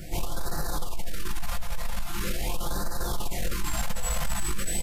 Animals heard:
Golden-crowned Kinglet